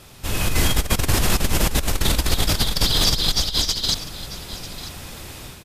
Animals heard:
Hermit Thrush, Ovenbird